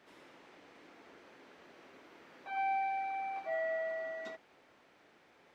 Field recording aboard one of he new Toronto subway trains between St George and Dupont, 30 Apr 2012. Recorded with a H4N with home-made wind screen.
field-recording, canada, subway-train